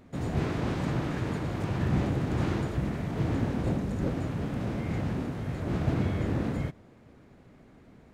Wind, birds, machine and a metallic ringing in Paljassaare White Tower
This is a stereo setup with UsiPro microphones plus a Geofon attached to a metal nail in a fence. So 3 channels.
Location is called Paljassaare White Tower in google maps.
It is late winter. There is a lot of wind. You can hear the birds that nest in this place and some heavy machinery turning around the soil. I have no idea why they do this. You can also hear a metallic ringing from a loose piece of metal in a nearby powerline post.
Recorded on a MixPre6.
geofon, wind